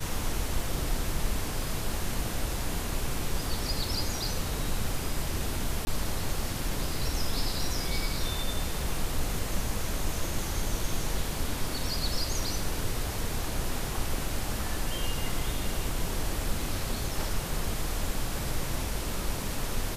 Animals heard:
Black-and-white Warbler, Common Yellowthroat, Dark-eyed Junco, Hermit Thrush, Magnolia Warbler